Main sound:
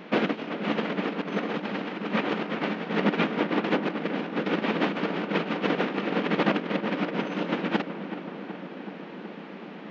fan